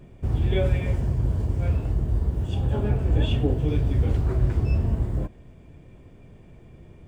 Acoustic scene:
crowded indoor